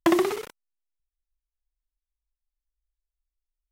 hitting a Pringles Can + FX